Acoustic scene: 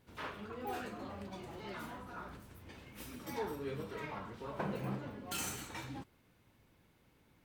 restaurant